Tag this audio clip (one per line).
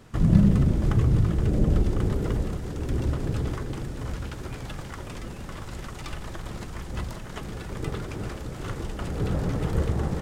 drops
hazy
raindrops
interior
velux
dark
raining